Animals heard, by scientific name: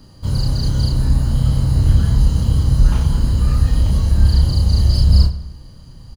Teleogryllus mitratus